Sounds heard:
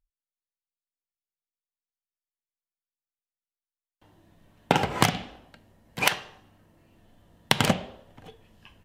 telephone, alarm